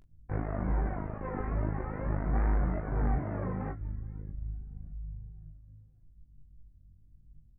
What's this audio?
THE REAL VIRUS 12 - FUZZBAZZPHLANGE -G#0
This is a fuzzy bass sound with some flanging. All done on my Virus TI. Sequencing done within Cubase 5, audio editing within Wavelab 6.
bass, flange, lead, multisample